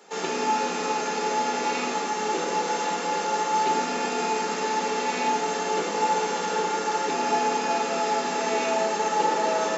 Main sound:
slide rail